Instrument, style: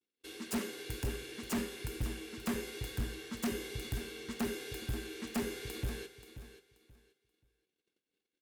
drum kit, rock